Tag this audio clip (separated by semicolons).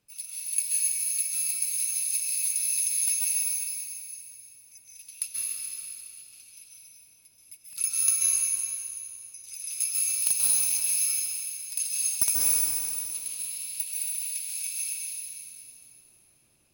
bell; bells; chimes; claus; clause; jingle; magic; metallic; percussion; santa; sparkle; sparkly; toy